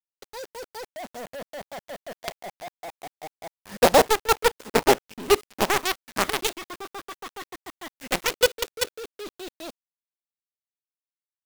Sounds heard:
laughter, human voice